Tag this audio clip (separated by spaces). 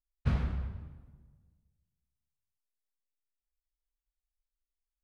bang bass bomb boom cinematic couch detonation explosion explosive hit impact rise riser rising shockwave shot sounds